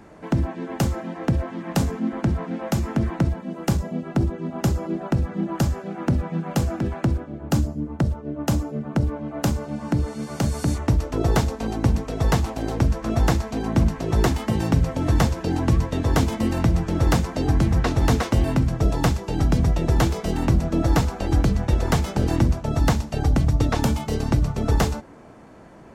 A music loop to be used in storydriven and reflective games with puzzle and philosophical elements.